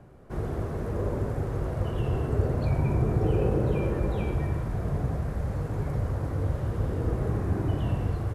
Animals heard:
Baltimore Oriole